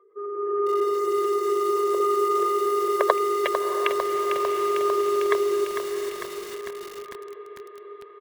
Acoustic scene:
subway